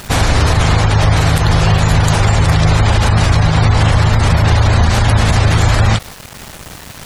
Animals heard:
Black-capped Chickadee